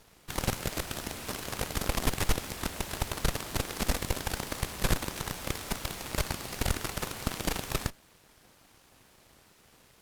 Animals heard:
Black-throated Green Warbler